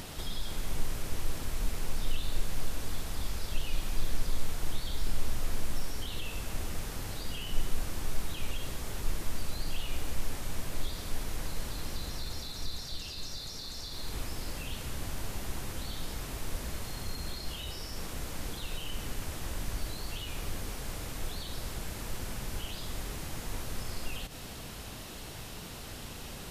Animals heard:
Black-throated Green Warbler, Ovenbird, Red-eyed Vireo